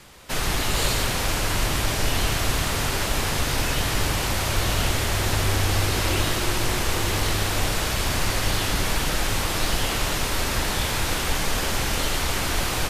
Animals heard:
Red-eyed Vireo